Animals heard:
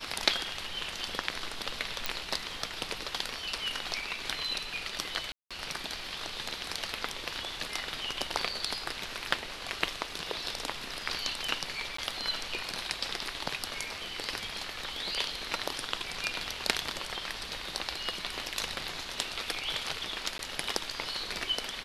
Apapane, Iiwi